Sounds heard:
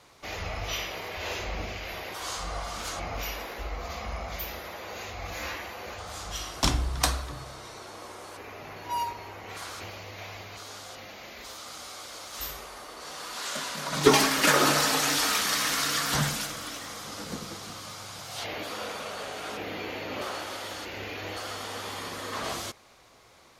door open close, toilet flushing, vacuum cleaner